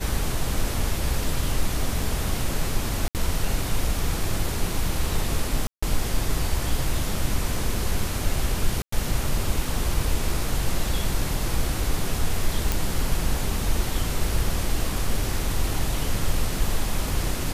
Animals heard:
Red-eyed Vireo